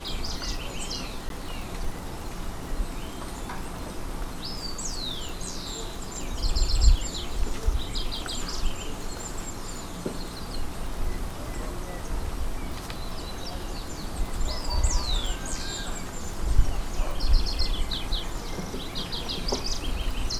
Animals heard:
House Wren, Rufous-collared Sparrow